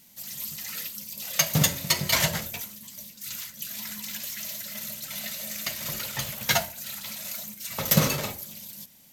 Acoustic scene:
kitchen